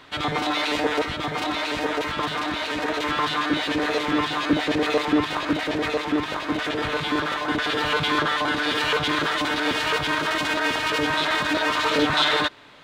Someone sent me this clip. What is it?
Electric Wasps
Electronic wasps taking bytes of ram.
weird, insect